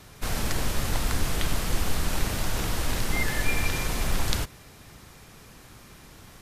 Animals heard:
Wood Thrush